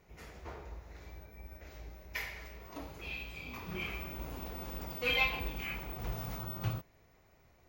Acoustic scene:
elevator